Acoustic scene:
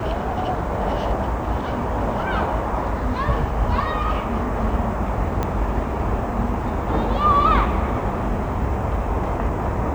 residential area